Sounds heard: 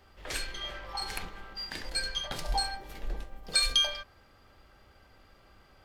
phone ringing